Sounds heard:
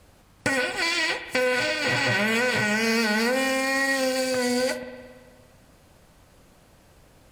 fart